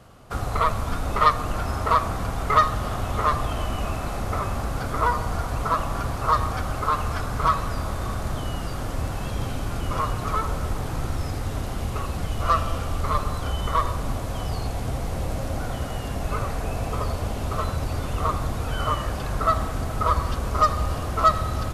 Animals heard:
Black-capped Chickadee, Canada Goose, unidentified bird